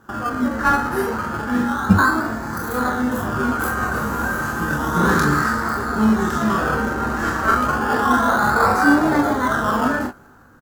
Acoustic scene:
cafe